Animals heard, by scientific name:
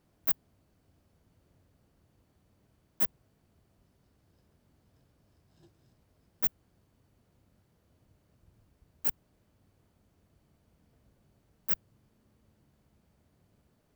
Phaneroptera falcata